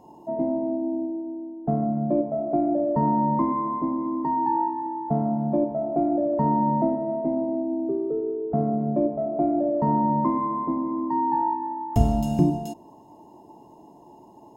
A simple slow melody
hut, ice, loop, sad, tune, village, winter